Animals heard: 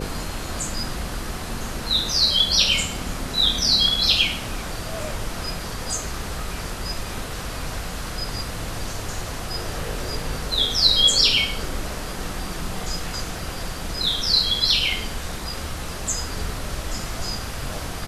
Rufous-breasted Wren